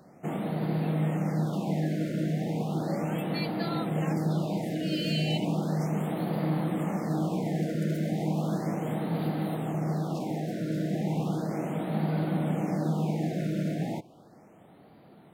Grocery store freezer section
Freezer section at a grocery store
cold, fan, freezer, fridge, frozen, grocery, hum, ice, refrigerator, store